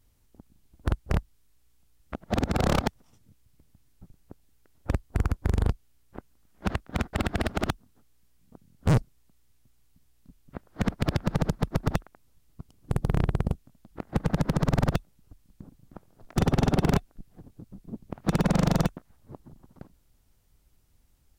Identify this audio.
touching a paper cutter
ambient, contact-mic, perception